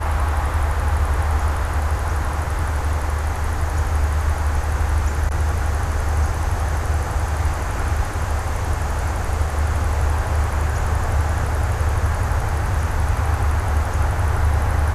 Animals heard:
Northern Cardinal